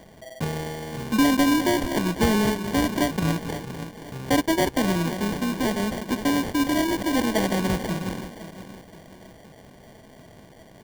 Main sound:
doorbell